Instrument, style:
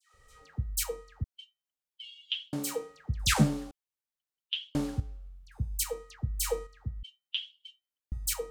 drum kit, funk